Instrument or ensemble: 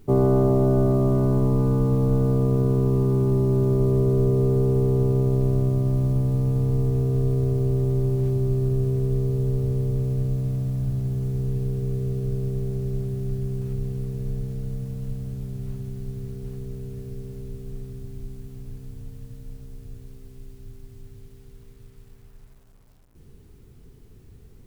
grand piano